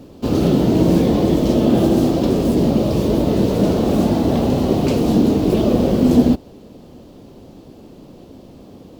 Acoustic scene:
crowded indoor